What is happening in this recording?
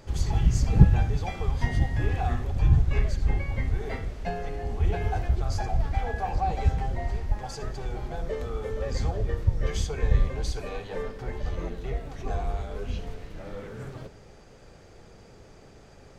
streets of montpellier 001
"field recording" at Montpellier
field-recording, street, montpellier